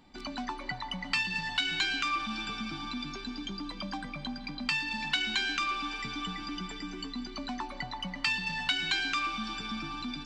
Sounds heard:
phone ringing